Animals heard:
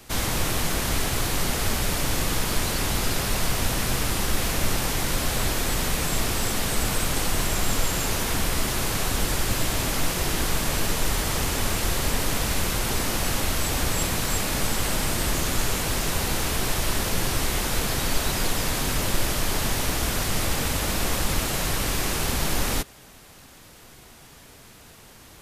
Golden-crowned Kinglet